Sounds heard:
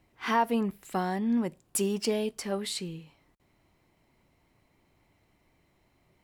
female speech and woman speaking, speech, human voice